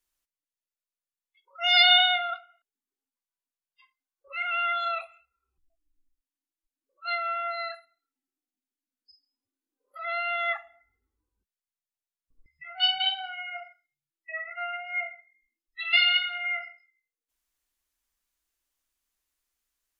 Cat Mew Compilation
Little kitten asking for attention meowing
meow-compillation, meow, cat, purred, miados, gato